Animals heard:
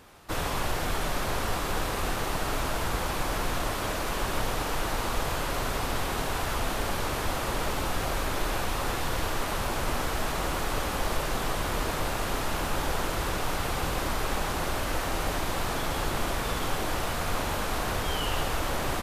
Blue Jay